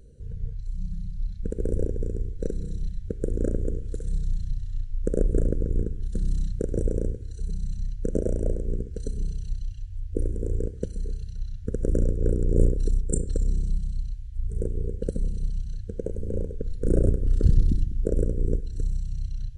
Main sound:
cat meow